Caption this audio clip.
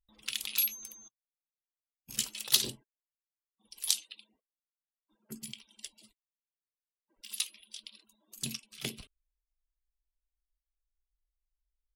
picking up keys from a table
car-keys, keys, OWI, pick-up, table